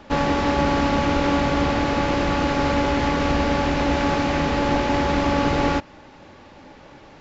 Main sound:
fan